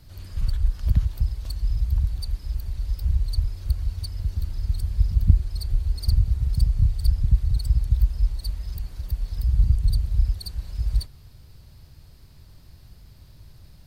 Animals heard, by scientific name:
Gryllus pennsylvanicus